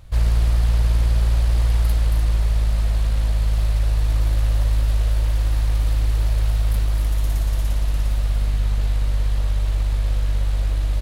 industrial fan being blown at several different speeds.
background, fan, industrial, air, wind